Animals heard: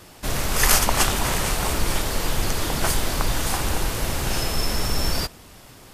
Black-throated Green Warbler, Ovenbird